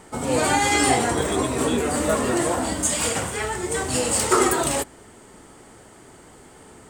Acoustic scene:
restaurant